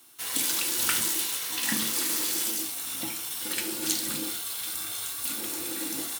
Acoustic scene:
restroom